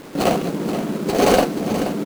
Machine loop 11
Various loops from a range of office, factory and industrial machinery. Useful background SFX loops
factory, print, machine, office, sfx, loop, industrial, plant, machinery